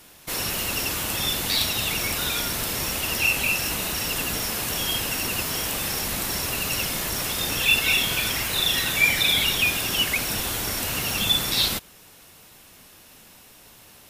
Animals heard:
White-browed Robin-Chat